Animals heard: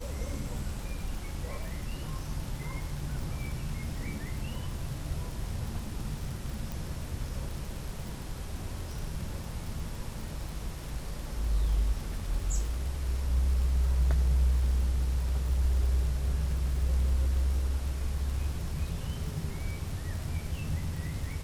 Yellow-backed Oriole